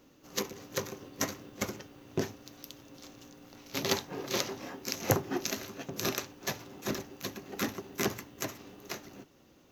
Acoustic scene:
kitchen